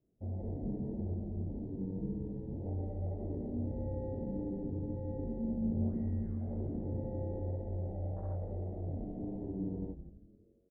Retro SciFi - Sequenced Sine FM
Doepfer A-100 modular system recorded with a Zoom H-5.
Cut and transcoded with Audacity.
More stuff in a similar vein:
analog, analogue, Eurorack, FX, modular, noise, noises, noisy, random, retro, sci-fi, SciFi, short, spring-reverb, synth, synthesizer